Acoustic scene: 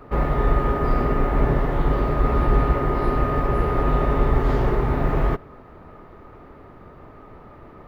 elevator